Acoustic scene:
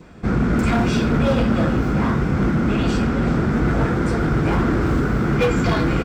subway